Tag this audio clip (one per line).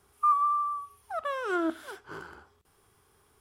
air
blowing